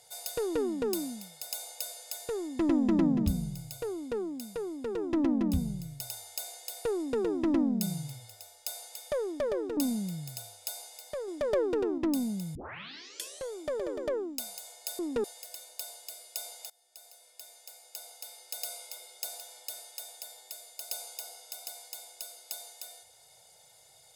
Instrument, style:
drum kit, jazz